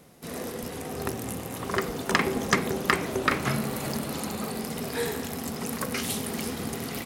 SonicSnap JPPT5 Water
Sounds recorded at Colégio João Paulo II school, Braga, Portugal.
water, Joao-Paulo-II, Portugal